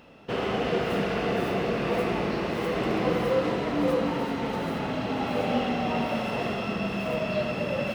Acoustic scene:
subway station